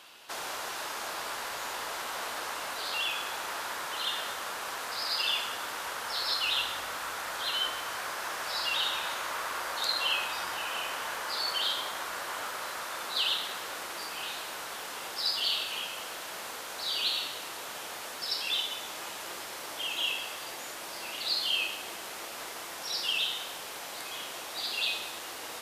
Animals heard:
Black-throated Green Warbler, Red-eyed Vireo